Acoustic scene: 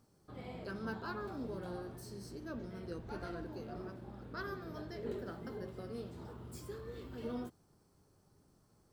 cafe